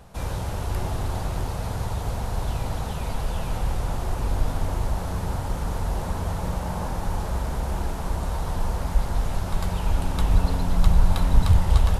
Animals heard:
Northern Cardinal, Red-winged Blackbird